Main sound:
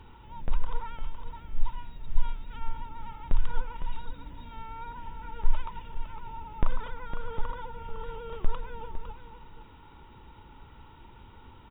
mosquito